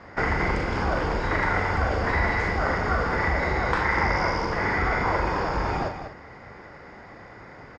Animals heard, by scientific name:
Boana albopunctata, Physalaemus cuvieri